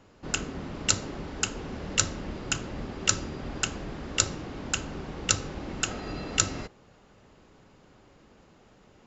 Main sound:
valve